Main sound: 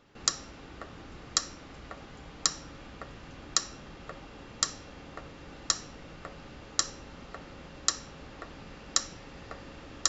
valve